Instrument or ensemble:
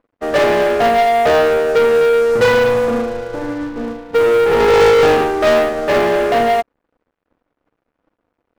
solo piano